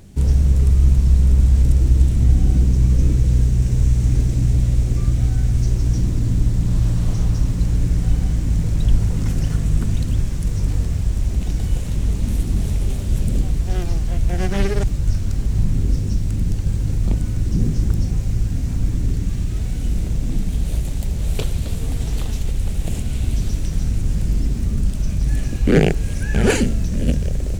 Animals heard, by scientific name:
Platycleis sabulosa